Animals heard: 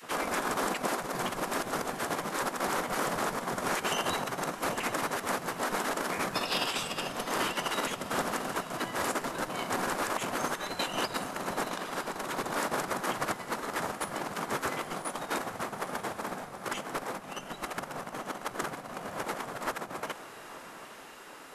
Common Grackle, Eastern Phoebe, Red-winged Blackbird, unidentified bird